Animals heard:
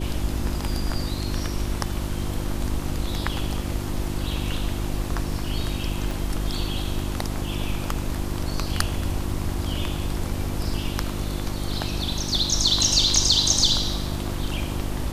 Black-throated Green Warbler, Ovenbird, Red-eyed Vireo